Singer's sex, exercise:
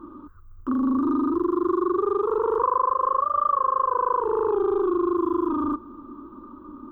female, scales